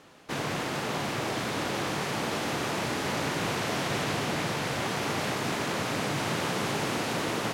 medium heavy wind gusts 2
The sound of birds and trees in strong wind gusts. Recorded using the Zoom H6 MS module.
gale, gusts, trees, windy